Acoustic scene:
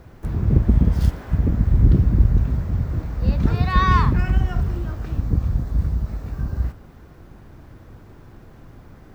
residential area